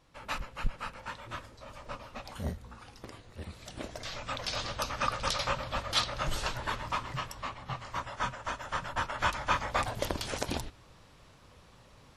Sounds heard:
dog, domestic animals and pets, animal